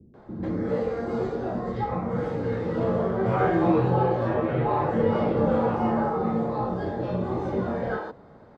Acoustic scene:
crowded indoor